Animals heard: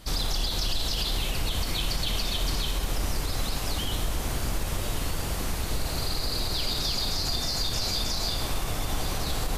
Blue-headed Vireo, Chestnut-sided Warbler, Ovenbird, Pine Warbler